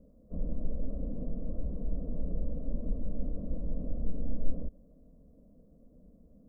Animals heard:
Eastern Chipmunk, Ovenbird